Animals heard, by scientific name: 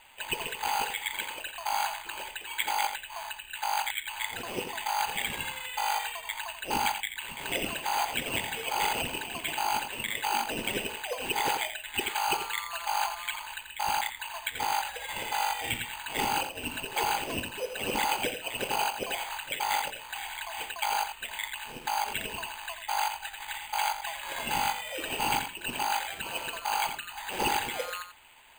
Dendropsophus minutus, Elachistocleis matogrosso, Leptodactylus podicipinus, Physalaemus albonotatus, Physalaemus nattereri, Pithecopus azureus, Scinax fuscovarius